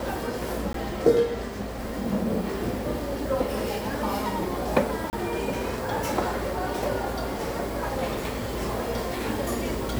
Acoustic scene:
restaurant